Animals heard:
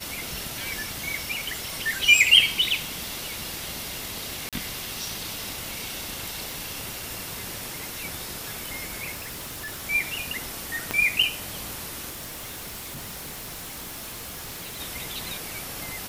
White-browed Robin-Chat